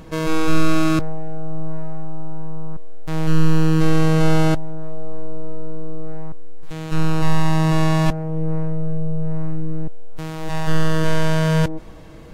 gross glitch
A glitch sound effect made by running random audio through the Gross Beat plugin in FL studio, configured to rewind and fast forward extremely fast and repeatedly.
broken, effect, error, feedback, flstudio, glitch, grossbeat